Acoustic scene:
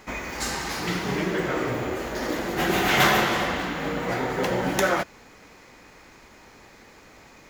subway station